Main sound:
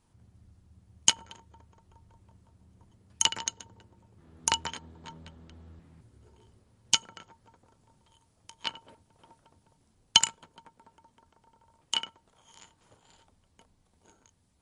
car